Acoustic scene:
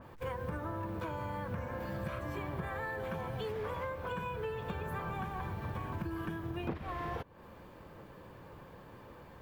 car